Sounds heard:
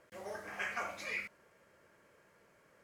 speech, human voice